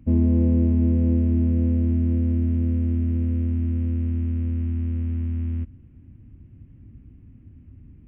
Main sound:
guitar